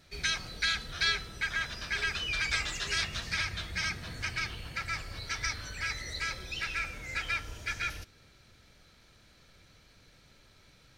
2012 4 13 Red Kite
A flock of crows attacking a couple of Red Kites who are going to build a nest on an tall tree in a forest north of Cologne. Calls of the crows and the excited Kites. Marantz PMD671, Vivanco EM35 on parabolic shield.
predator-bird, birdsong, ravener, raptorial-bird, raptor, crow, kite, bird-of-prey